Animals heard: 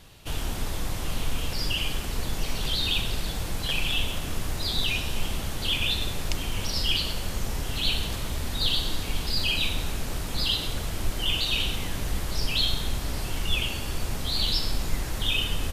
Black-throated Green Warbler, Red-eyed Vireo